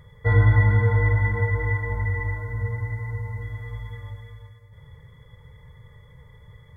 THE REAL VIRUS 06 - BELL DRONE - G#2
Drone bell sound. Ambient landscape. All done on my Virus TI. Sequencing done within Cubase 5, audio editing within Wavelab 6.
ambient, drone, multisample, bell